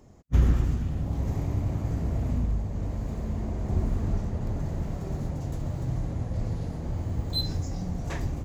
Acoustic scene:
bus